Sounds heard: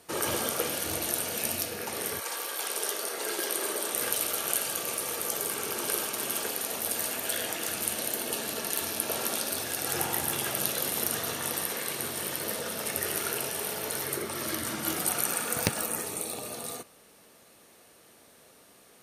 running water